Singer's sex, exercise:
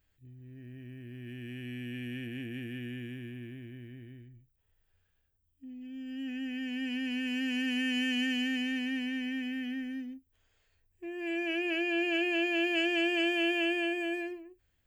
male, long tones